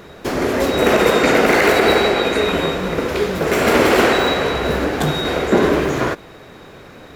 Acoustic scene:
subway station